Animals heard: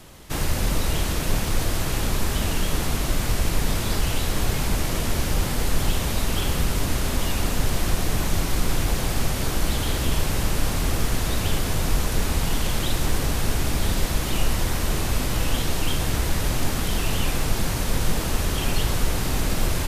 Red-eyed Vireo